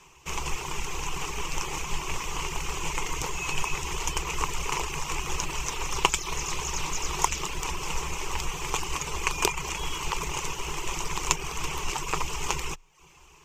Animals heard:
Hermit Thrush, Ovenbird